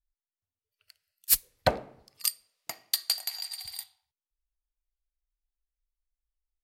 Opening a bottle of beer.
open, cap, beer, drink, bottle, opening